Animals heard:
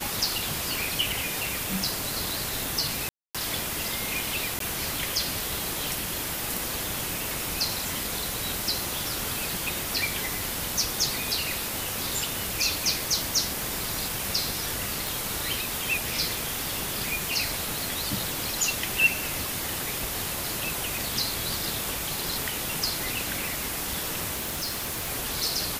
Scarlet-chested Sunbird